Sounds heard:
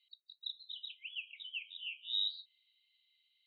bird vocalization and bird call and bird song, bird, wild animals, animal